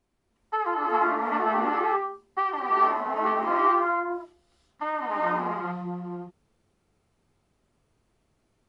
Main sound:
trumpet